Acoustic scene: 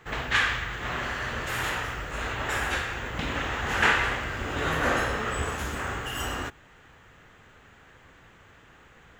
restaurant